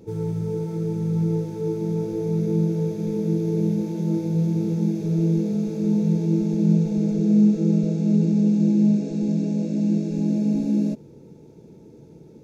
An ethereal sound made by processing female singing. Recording chain - Rode NT1-A (mic) - Sound Devices MixPre (preamp)
blurred, choir, emotion, ethereal, experimental, female, synthetic-atmospheres, vocal, voice